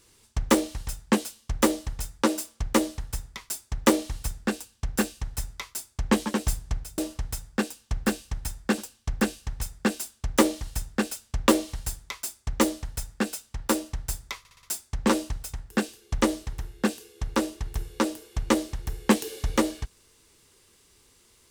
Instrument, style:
drum kit, rock